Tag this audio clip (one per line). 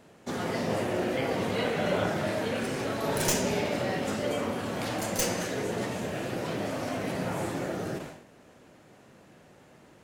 ambiance
ambience
murmuring
general-noise
voices
crowd
field-recording
concert-hall
ambient
people
talking